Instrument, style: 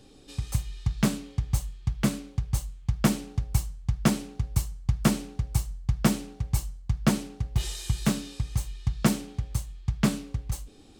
drum kit, rock